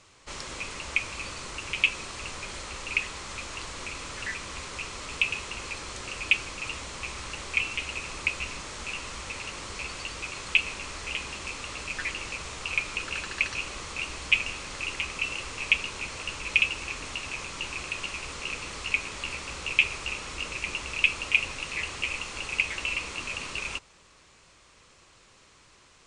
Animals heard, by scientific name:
Boana bischoffi, Sphaenorhynchus surdus